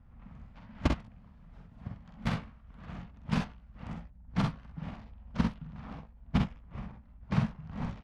These are various sounds of a large bag of Scrabble pieces.
wood, shaking, bones